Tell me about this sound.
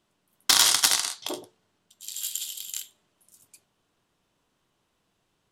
The sound of small stones
small, sound